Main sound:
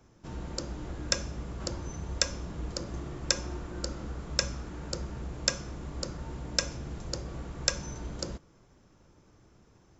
valve